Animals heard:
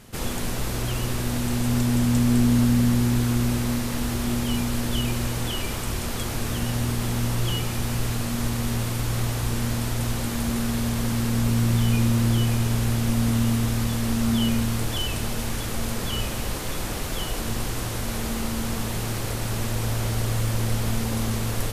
American Robin